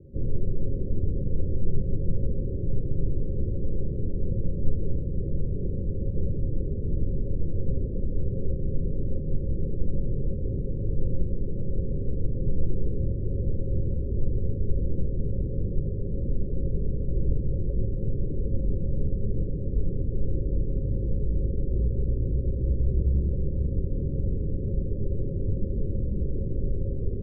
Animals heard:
Black-throated Green Warbler, Blackburnian Warbler, Ovenbird